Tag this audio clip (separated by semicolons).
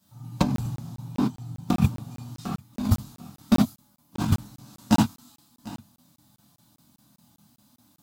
bump; colliding; hit; people; push